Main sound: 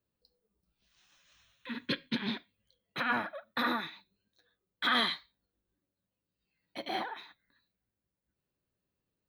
throat clearing